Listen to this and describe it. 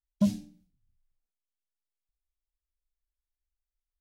fat snare of god 012
This is a realistic snare I've made mixing various sounds. This time it sounds fatter